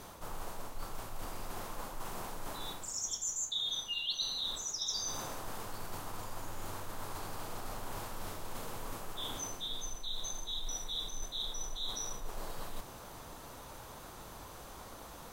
A spring day in late March 2008 at Skipwith Common, Yorkshire, England. The sounds of a chaffinch, a Great Tit, a wren and general woodland sounds including a breeze in the trees and distant traffic.